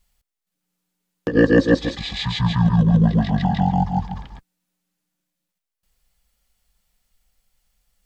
"off to see the wizard" randomly recorded during a music recording session, run through a pitch shifter and a delay and maybe a few other filters.
voicerecording, offtoseethewizard